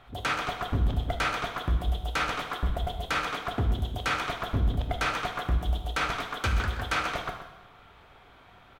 abstract-electrofunkbreakbeats 126bpm-directorscut
this pack contain some electrofunk breakbeats sequenced with various drum machines, further processing in editor, tempo (labeled with the file-name) range from 70 to 178 bpm. (acidized wave files)
abstract, beat, breakbeats, club, dance, distorsion, dj, drum, drum-machine, effect, electro, elektro, filter, funk, hard, heavy, house, loop, percussion, phat, processing, producer, reverb, rhytyhm, soundesign, techno